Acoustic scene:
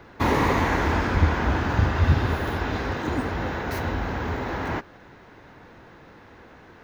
street